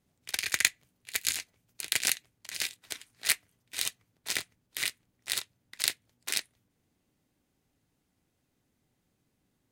This is the sound of a 12" pepper grinder in use.
Recorded with a Schoeps MS mic setup onto a Sound Devices MixPre-6
dinner, grinder, canteen, pepper, salt, cafe, diner, food, plates, restaurant, eat, dish, eating, breakfast, plate, lunch, dining